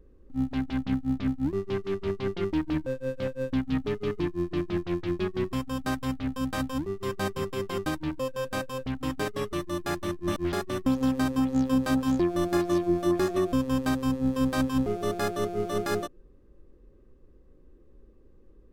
Stupid 8bit loop
180, 8-bit, 8bit, bossa, broken, glitch, hardtek, long-loop, loop, melodic, stupid